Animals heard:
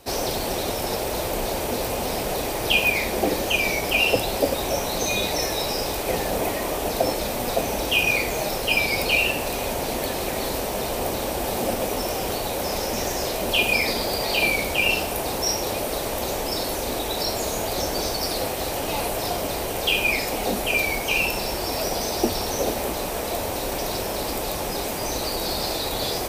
African Emerald Cuckoo